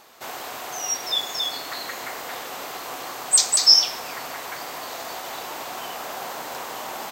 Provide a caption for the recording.
Recorded February 2008. Forest surrounding, birds and crows singing, an owl and a single woodpecker appears, wing flutters. Distant cars, a distant helicopter and general distant rumble. Recorded with Zoom H2 build in microphones.